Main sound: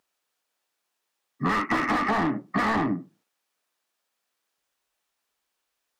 throat clearing